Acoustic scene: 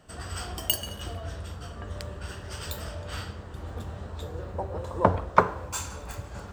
restaurant